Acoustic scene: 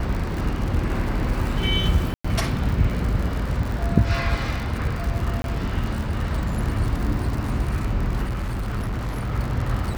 street